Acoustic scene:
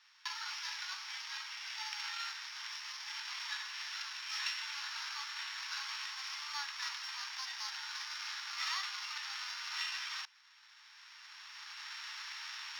crowded indoor